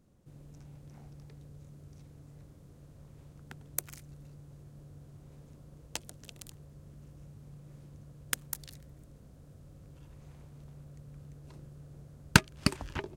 Stones tossed in the desert
Stones, from medium to small, being tossed in front of my micrphones in the middle of the night in the chilean pampa or desert.
Recorded on a MixPre6 with LOM Uši microphones. Gave it a +6dB bump with ProTools.
desert, dirt, drop, gravel, hit, impact, stoned, thud, toss, usi-pro